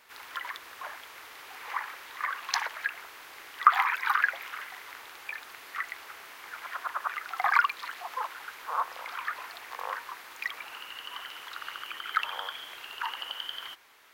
Gentle waves, frogs (Spring Peepers), and a dog - recorded on Friday, March 19, 2010 around 9 PM in the Black Forest, Texas area of Lake Sam Rayburn. Winds were maybe 1-4 mph. Temps about 55 degrees. Recorded on a Marantz PMD661 recorder with Super Mod from Oade Brothers (used manual recording level at maximum level (goes from 1 to 10, so turned up all the way to 10); also, used a Sony ECM MS-957 stereo mic, Rode mic cable with stereo XLR connections, mic stand, and comfortable camping chair. Had to shelve down boat noises (0-600 Hz range) around 45-60 dB's with about a 6.0 Q (width). Dramatic shelving was used because fishing tournament was going on plus Spring Break - lots of boats! Slight compression on frogs singing because they were beginning to mask the extremely quiet waves at times. -6dB tilt from 600 Hz upwards. Only 2.8 dB of limiting on one peak when brought volume up - very little increase used in order to preserve dynamics.